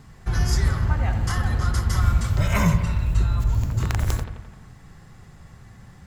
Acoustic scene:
car